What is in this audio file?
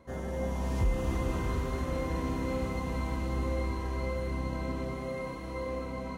Epic & glorious riser/swell. Reminds me of movie theater intro sound lol.
Synth, Just Intonation, Windchimes
gates-of-heaven, glorious, godly, just-intonation, movie-theater, swell, synth, windchimes